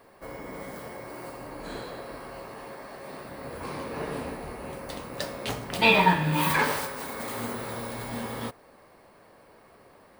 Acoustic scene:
elevator